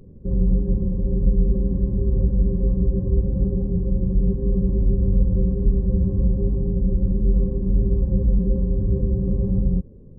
An ambient drone made and perfectly looped in Audacity. I think it would work well in a horror or sci-fi setting. It sounds like it was made with a synthesizer, but I actually made it from a recording of an old rotary telephone (The bit that spins).
Recorded with a Samsung Galaxy J2 Pro phone, edited in Audacity.
Edit:
Re-uploaded due to a slight clipping in the right ear when looped.
Edit 2: